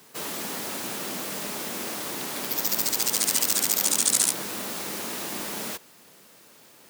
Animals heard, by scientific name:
Stenobothrus fischeri